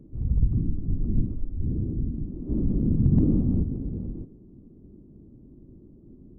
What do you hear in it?
Faked sound with a person with microphone standing close to the crater. It is about a volcano that has frequent mini eruptions, but enough sound to make the decibel meter pass 130 dB. Volcano eruptions like in the photo are characterized by a constant bombardment of lava that is thrown hundreds of meters, simultaneously with low frequency boooms. As lots of gas is pressed out through so called blow-holes, there is a constant background hiss. It's only madmen who are busy in this class of geophysists.
bio-geo, field-recording, nature, outdoors, sounds